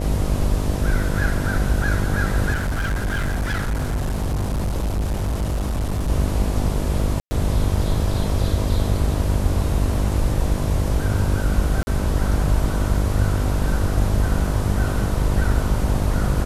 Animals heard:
American Crow, Ovenbird